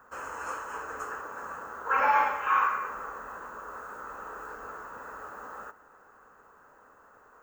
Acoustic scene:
elevator